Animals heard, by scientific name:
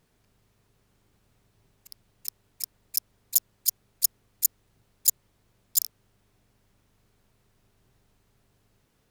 Eupholidoptera smyrnensis